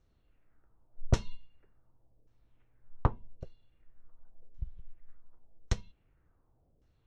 basketball ext dribble bounce hard surface
bounce, dribble